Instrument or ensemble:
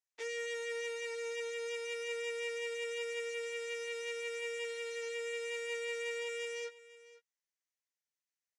viola